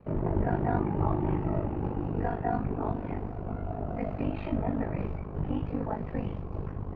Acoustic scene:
subway